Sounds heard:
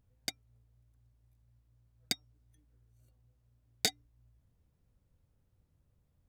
tap, glass